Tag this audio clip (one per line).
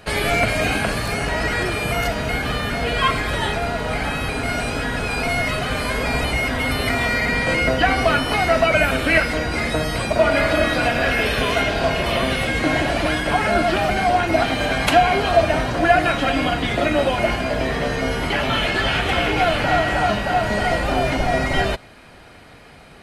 Traffic
London
Public